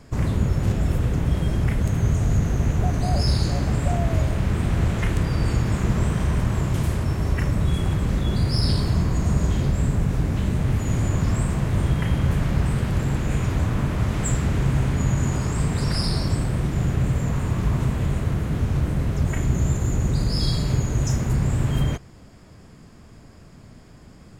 Dominikaaninen tasavalta, linnut, aallot / Dominican Republic, birds in the jungle near the seashore, hollow waves
Eksoottisia lintuja viidakossa lähellä meren rantaa, taustalla kumeaa aaltojen kohinaa.
Paikka/Place: Dominikaaninen tasavalta / Dominican Republic
Aika/Date: 13.03.1996
Finnish-Broadcasting-Company, Yleisradio, Birdsong, Merenranta, Viidakko, Caribbean, Linnut, Karibia, Yle, Soundfx, Sea, Meri, Field-Rrecording, Linnunlaulu, Seashore, Tehosteet